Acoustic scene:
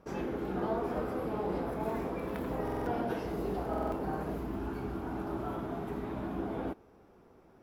crowded indoor